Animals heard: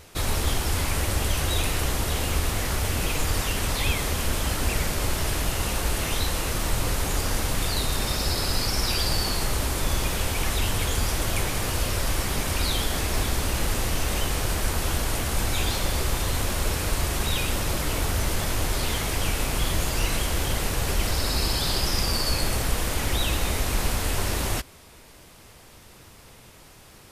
Black-headed Grosbeak, Cassin's Vireo, Orange-crowned Warbler